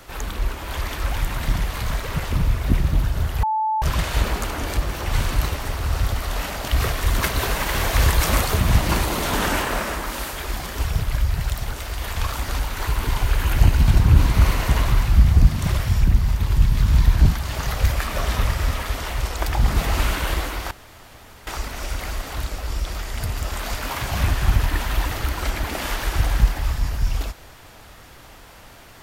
Sea against shore in secret cove - crete
Sound of sea against shore in secret cove in Crete
beach, coast, Field-recording, lapping, ocean, sea, sea-shore, seashore, seaside, shore, surf, water, wave, waves